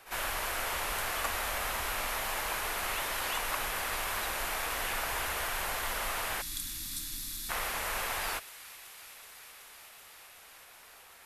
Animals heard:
Hawaii Amakihi